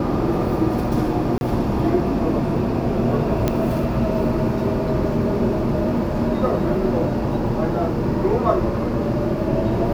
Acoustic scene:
subway